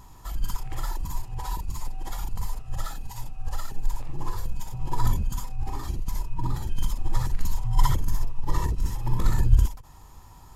manipulated recording of a speaker being scratched